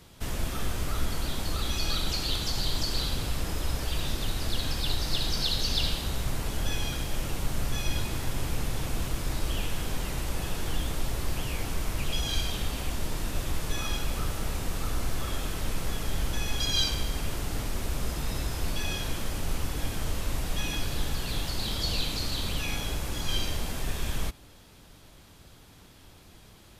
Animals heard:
American Crow, Black-throated Green Warbler, Blue Jay, Ovenbird, Scarlet Tanager